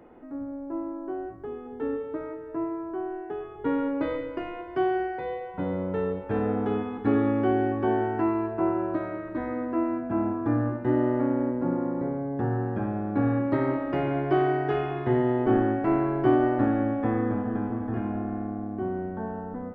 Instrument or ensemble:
solo piano